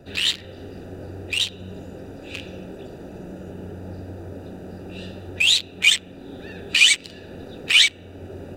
20060524.azure-winged.magpies.distant
noise made by a group of azure-winged magpies, as heard at 30 m / canto de un grupo de rabilargos a unos 30 m
birds, donana, field-recording, magpie, nature, spring